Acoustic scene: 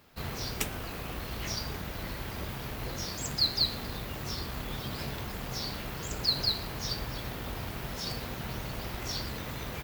park